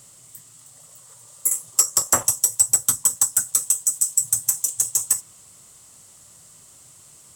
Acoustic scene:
kitchen